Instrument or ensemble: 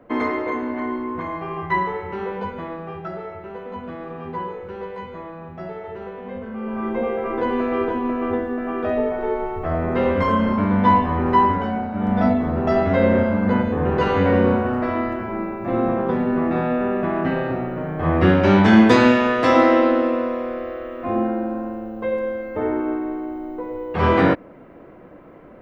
solo piano